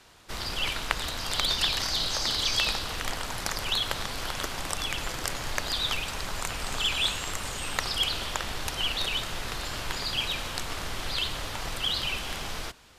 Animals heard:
Blackburnian Warbler, Ovenbird, Red-eyed Vireo